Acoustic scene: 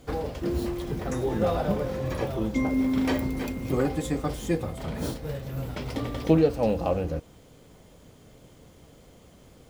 restaurant